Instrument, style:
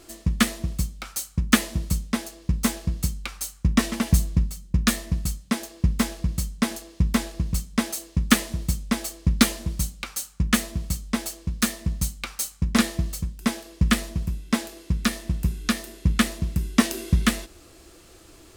drum kit, rock